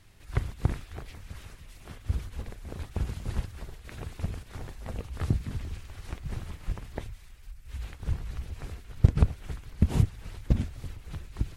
Live recording of fluffing and rubbing a piece of cloth.
cloth, field-recording, rustling